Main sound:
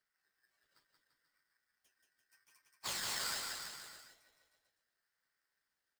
sniff